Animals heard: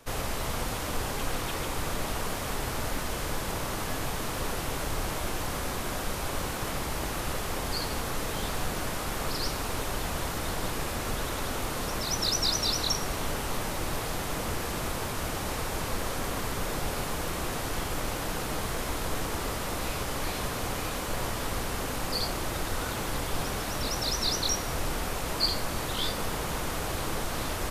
Dusky Flycatcher, MacGillivray's Warbler, Steller's Jay